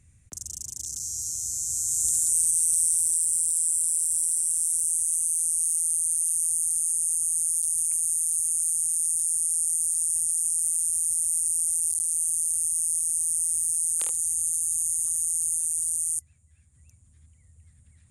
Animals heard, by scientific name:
Diceroprocta eugraphica